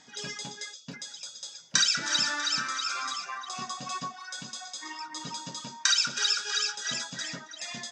This was created with sampled percussion from the keyboard in Adobe Audition CS6 and recorded via Logitech webcam mic. The sound was further de-noised and cleaned in Audition's spectral view and effects applied to make the arrangement work.
Hopefully this will prove useful to some.